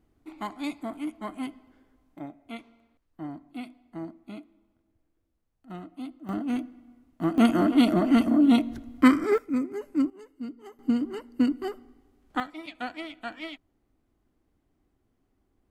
Making squeaky sounds with my mouth.
Recorded with Zoom H2. Edited with Audacity.